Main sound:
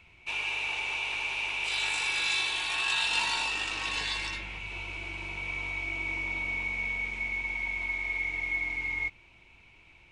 power saw